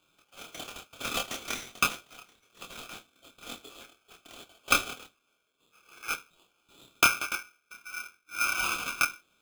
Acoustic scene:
kitchen